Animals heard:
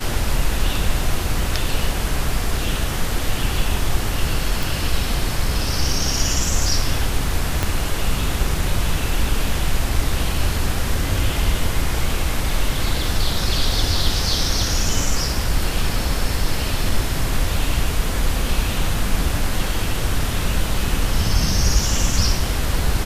Northern Parula, Ovenbird, Pine Warbler, Red-eyed Vireo